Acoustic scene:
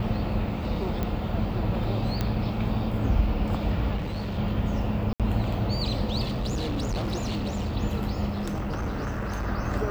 street